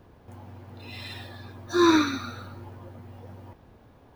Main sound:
sigh